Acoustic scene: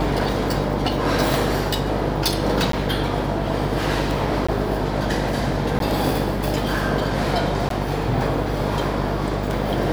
restaurant